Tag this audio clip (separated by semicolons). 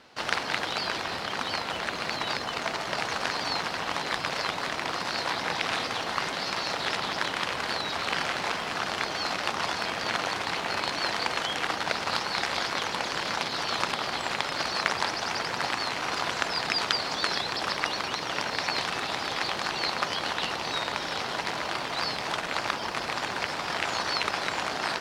rain; field-recording; tent